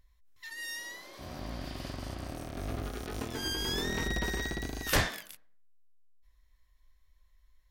ballon platzt
combined several archive-sounds to get the impression of a balloon bursting because of to much pressure.
balloon, bursting, peng, platzen, sounddesign